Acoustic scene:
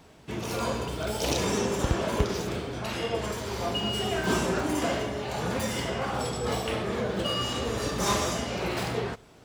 restaurant